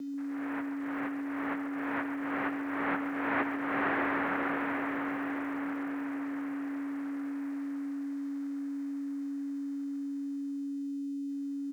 Noise Riser
effect, fx, riser, rising, sound-effect, sweep, sweeper, sweeping